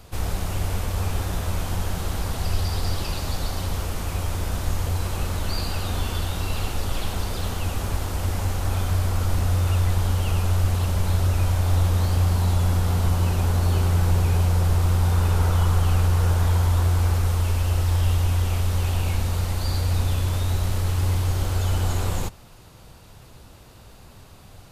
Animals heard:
Black-and-white Warbler, Chestnut-sided Warbler, Eastern Wood pewee, Ovenbird, Scarlet Tanager